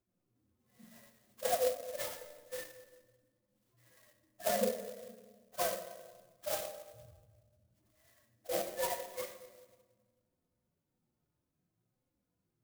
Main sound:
cough